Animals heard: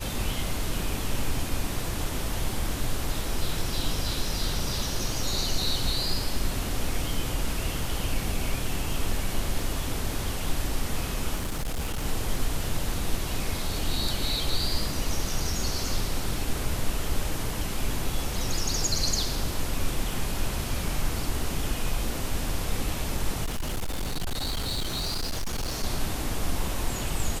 American Robin, Black-and-white Warbler, Black-throated Blue Warbler, Chestnut-sided Warbler, Ovenbird, Red-eyed Vireo